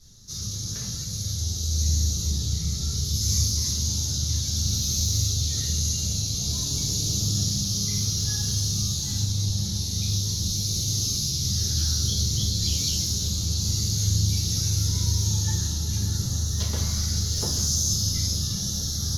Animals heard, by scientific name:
Magicicada cassini